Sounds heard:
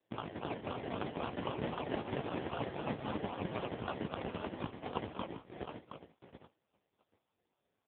applause, crowd, human group actions